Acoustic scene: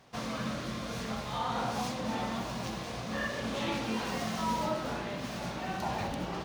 crowded indoor